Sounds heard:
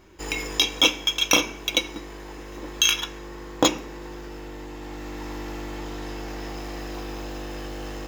coffee machine, cutlery dishes